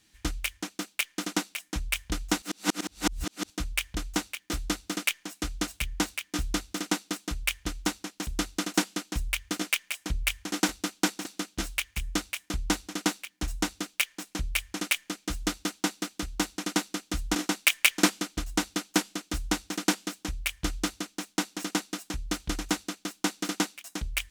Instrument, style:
drum kit, latin